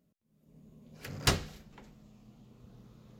door open
knob, door-open, door, open